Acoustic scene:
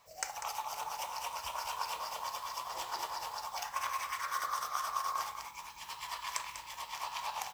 restroom